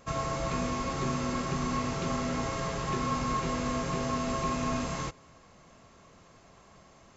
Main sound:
slide rail